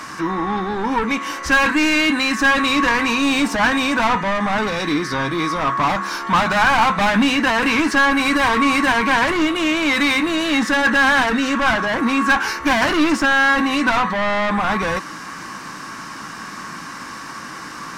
Carnatic varnam by Vignesh in Kalyani raaga
Varnam is a compositional form of Carnatic music, rich in melodic nuances. This is a recording of a varnam, titled Vanajakshiro, composed by Ramnad Srinivasa Iyengar in Kalyani raaga, set to Adi taala. It is sung by Vignesh, a young Carnatic vocalist from Chennai, India.
varnam, iit-madras, carnatic, carnatic-varnam-dataset, music, compmusic